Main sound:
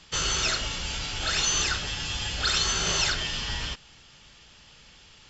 slide rail